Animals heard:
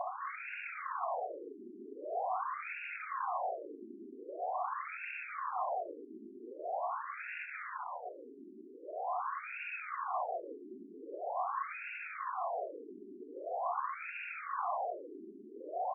Black-capped Chickadee, Black-throated Green Warbler, Ovenbird